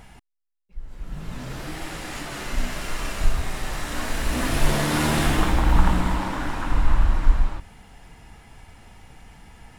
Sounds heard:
engine, car, motor vehicle (road), vehicle